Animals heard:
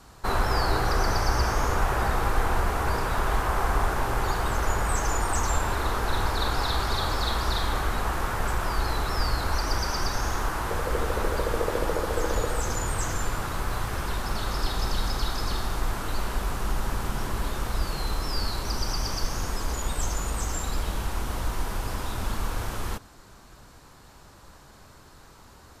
Black-throated Blue Warbler, Blackburnian Warbler, Ovenbird, Red-eyed Vireo